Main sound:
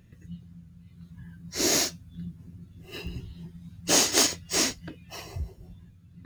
sniff